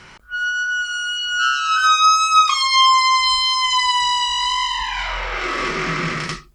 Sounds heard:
squeak